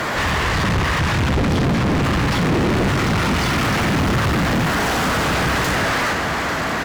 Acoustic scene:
residential area